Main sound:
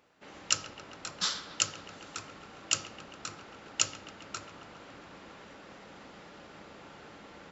valve